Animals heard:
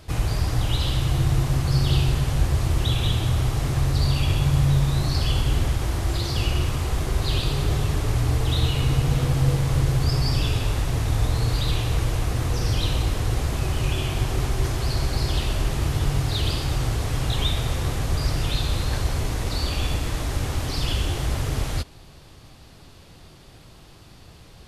Red-eyed Vireo